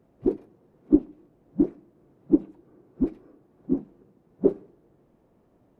Stereo. Meant to sound like the tail of a large beast going back and forth